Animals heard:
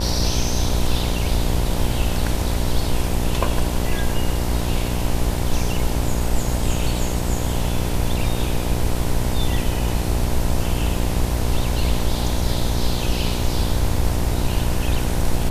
Black-and-white Warbler, Black-throated Blue Warbler, Ovenbird, Red-eyed Vireo, Wood Thrush